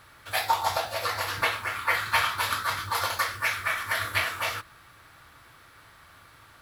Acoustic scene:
restroom